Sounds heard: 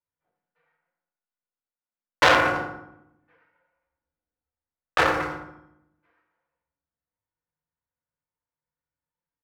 shatter, glass